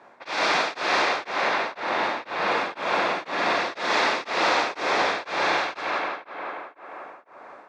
sea-waves
Stereo recording of waves on a sandy beach, recorded from the shelter provided by some rocks, with a faint engine hum from a large ship in the far background. Tide was about one hour after turn and coming in. Recorded across an estuary. Average level about -18dB. Recorded using H2 Zoom with front microphones (90 degree). 6dB of amplification in Audacity.
estuary, field-recording, beach, tide, beach-sound, waves, sea